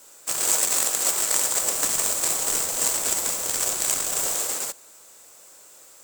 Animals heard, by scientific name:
Platycleis albopunctata